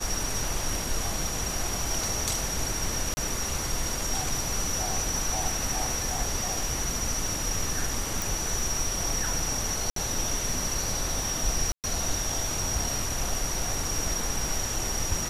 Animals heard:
Hartlaub's Turaco